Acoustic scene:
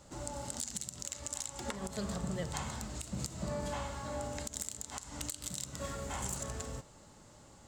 restaurant